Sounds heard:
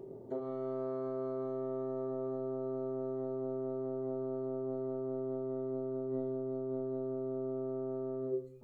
wind instrument and woodwind instrument, musical instrument, music